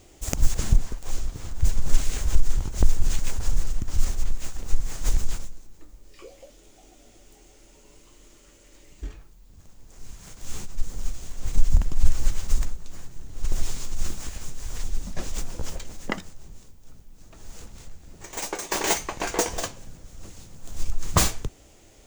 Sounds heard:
cutlery dishes, running water, wardrobe drawer open close